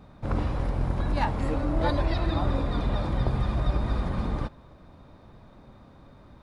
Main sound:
saxophone